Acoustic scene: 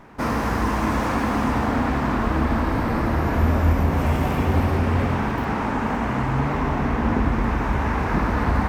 street